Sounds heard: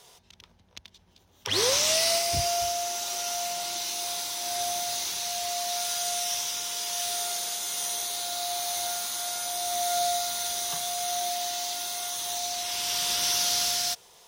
vacuum cleaner